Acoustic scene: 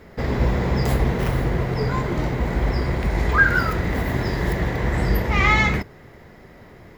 residential area